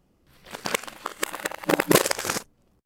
Ice 6 - reverse
Derived From a Wildtrack whilst recording some ambiences